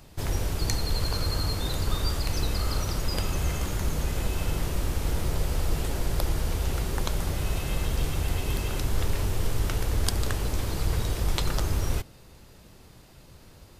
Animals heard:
American Crow, Red-breasted Nuthatch, White-breasted Nuthatch, Winter Wren